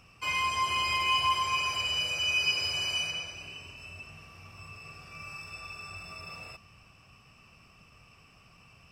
go nuts
acousmatic electronic experimental film sound-design